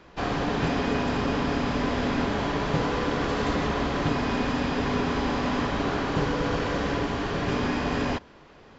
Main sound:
slide rail